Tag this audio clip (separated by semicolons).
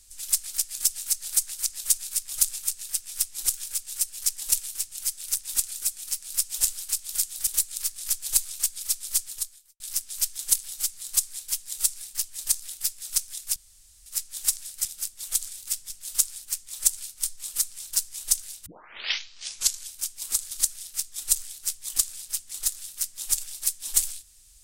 Cooking; Foley; Home; House; Household; Indoors; Kitchen; Percussion